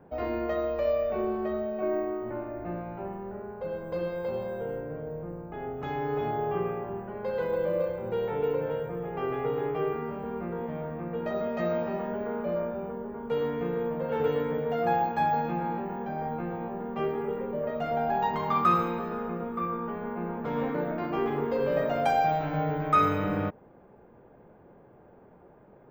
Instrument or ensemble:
solo piano